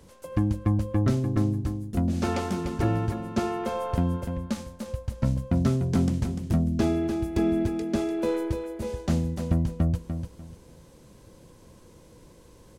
Nothing is Happening
Our heroes are waiting for the hacker girl to finish her job.
A pop playlist is running in the background.
Although I'm always interested in hearing new projects using this loop!
bass, drum, filler, fragment, keys, motif, music, neutral, nothing, piano, simple, walking